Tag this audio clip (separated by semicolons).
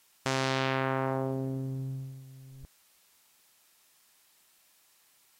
Monotron; synth; Sample; sfx; korg; sampler; sound